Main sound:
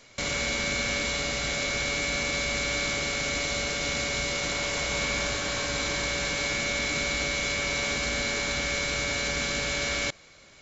pump